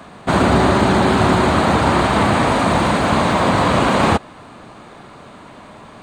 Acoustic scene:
street